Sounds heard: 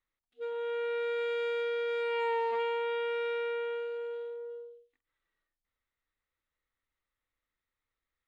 wind instrument and woodwind instrument, musical instrument, music